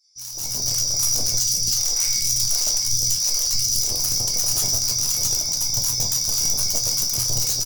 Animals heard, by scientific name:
Boana albopunctata